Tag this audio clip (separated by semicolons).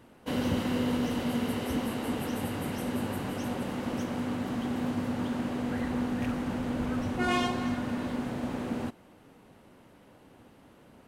electric; gyro; rail; train; transport